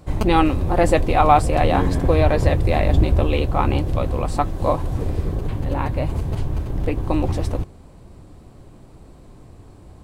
Finnish officials check documents in train at the Russian - Finland border. St.Petersburg - Helsinki
In cabin. Finnish officials check passports. Passport stamping sounds are heard. Recorded with Tascam DR-40.
border, field-recording, trans-siberian, finland, train, border-control, officer, stamp